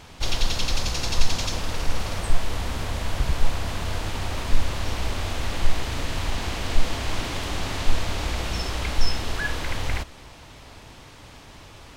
10 Nightinggale Smormosen
Song from distant nightinggales recorded on 17. May 2011 on Zoom H4 using the built-in microphones and a sweater for wind screen. Recorded on a rather windy night, occational wind noise from rustling leaves. Location - Smormosen, a public area with lakes and swamp north of Copenhagen, Denmark.
noise, wind